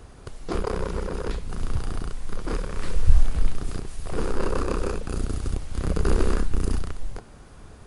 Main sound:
cat meow